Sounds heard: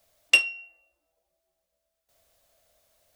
harp, musical instrument, music